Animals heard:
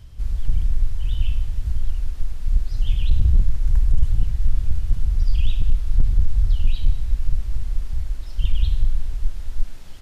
Ovenbird, Red-eyed Vireo